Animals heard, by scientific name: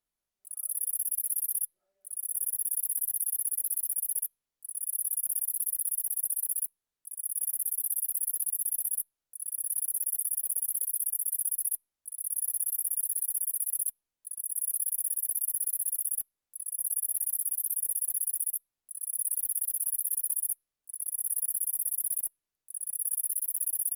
Calliphona koenigi